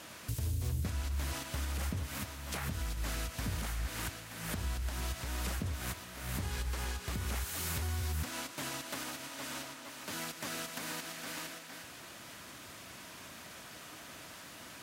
Space Flight loop